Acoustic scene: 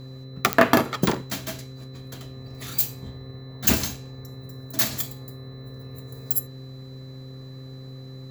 kitchen